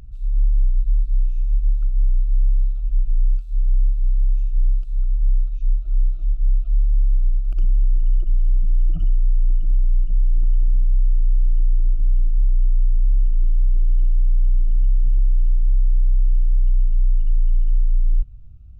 Recording ship main Engine is tricky,because the machine hall is filled by noise from a lot of diesel Engines e.g. Electric Power Whatever ou try, you cannot record to get same effects as you hear waking around on a big ship. I placed the microphone Close to thhe combustion tube system. The 38,000 HP Engine belongs to 200 meters long M/S Petunia.